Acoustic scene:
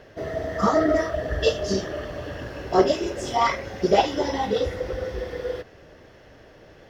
subway